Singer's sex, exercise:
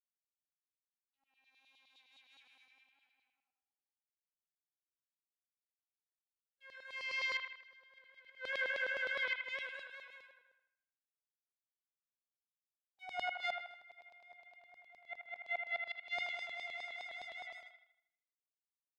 female, long tones